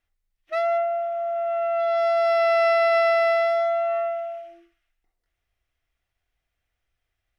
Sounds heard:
wind instrument and woodwind instrument, musical instrument, music